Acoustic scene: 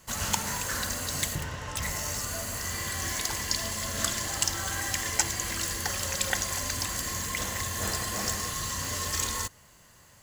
restroom